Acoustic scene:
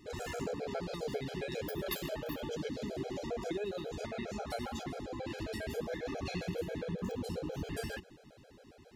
restaurant